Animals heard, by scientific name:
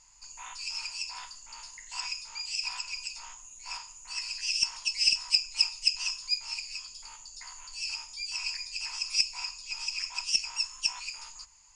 Dendropsophus minutus, Scinax fuscovarius